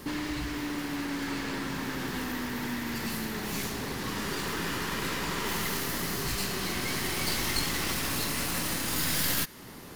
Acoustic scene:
residential area